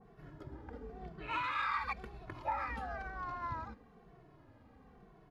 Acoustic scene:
park